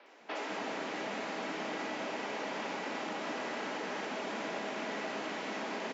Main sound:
fan